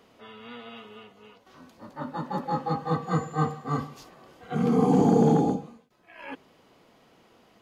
jelenie deer
deer sound contest in Poland
recorded by sony camera